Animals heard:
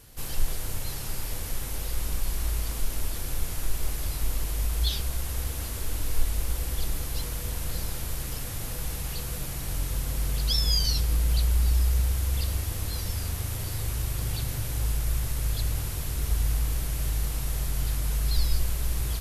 Hawaii Amakihi, Hawaiian Hawk, House Finch